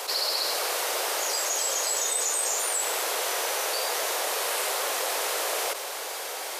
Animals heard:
Black-throated Green Warbler, Blackburnian Warbler, Hermit Thrush, Pine Warbler